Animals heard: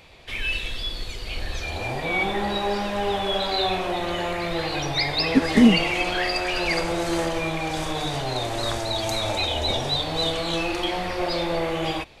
Apapane, Hawaii Akepa, Hawaii Creeper, Iiwi, Red-billed Leiothrix